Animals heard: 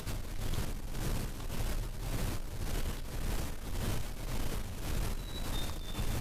Black-capped Chickadee